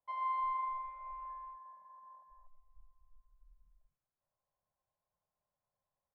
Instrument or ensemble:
harpsichord